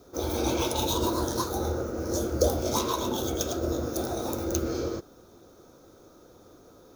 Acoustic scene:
restroom